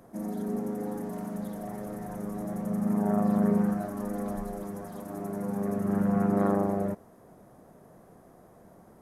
20060620.plane.flies.over.forest.summer00
a plane passes and fades out leaving only the sound of cicadas / un avion pasa y se extingue dejando solo el sonido de las chicharras